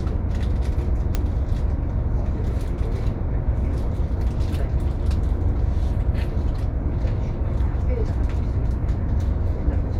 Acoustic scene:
bus